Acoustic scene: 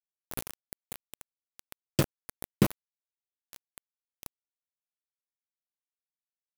kitchen